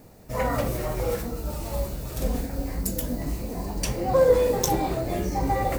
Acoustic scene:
crowded indoor